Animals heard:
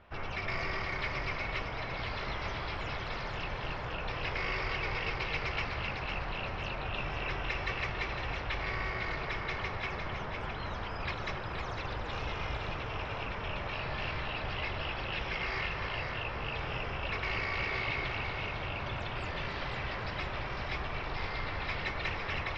Helmeted Guineafowl